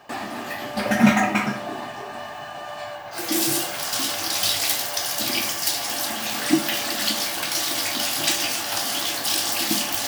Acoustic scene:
restroom